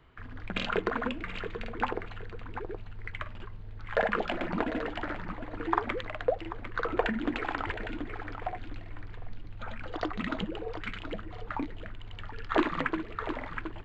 WATER DRIPPING ECHO LOW PITCHED COMPRESSED SLOWED
water dripping is a low pitch version with echo compressed in Audacity.
cave, water, erie, creepy, dripping